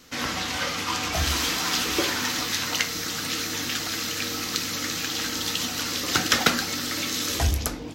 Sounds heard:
running water, toilet flushing